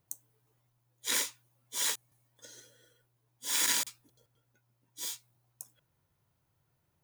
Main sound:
sniff